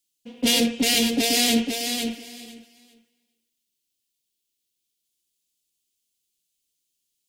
VUVUZELA Sound
Sound of Vuvuzela
Vuvuzela, Recording